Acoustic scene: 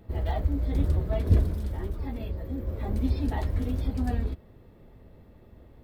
bus